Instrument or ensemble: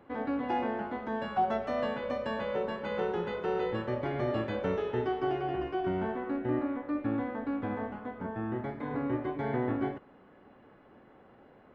solo piano